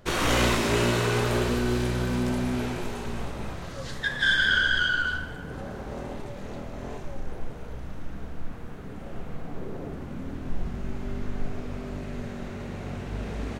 Nightly Dutch Traffic with Tire Squeaking
A night on the streets in Dutch town Hilversum. Recorded in stereo with Rode NT4 + Zoom H4.
nightly, traffic, city, car, moped, town, night, motorcycle, vehicles